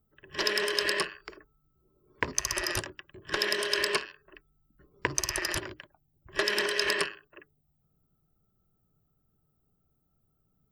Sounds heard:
telephone, alarm